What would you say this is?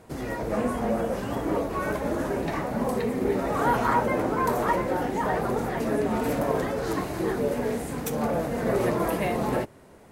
Airport Lounge Melbourne Australia
Waiting to board a plane in the gate lounge. Recording chain - Edirol R09HR internal mics.
air-travel, airport, airport-lounge, chatting, crowd, flying, people, talking, voices, waiting, waiting-room